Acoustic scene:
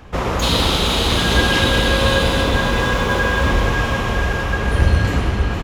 subway station